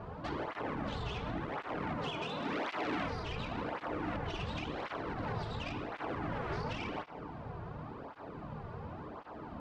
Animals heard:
Dark-eyed Junco, Red-eyed Vireo